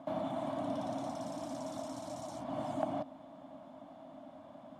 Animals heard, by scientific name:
Chorthippus biguttulus